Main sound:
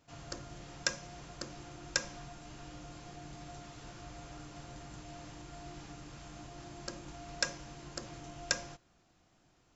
valve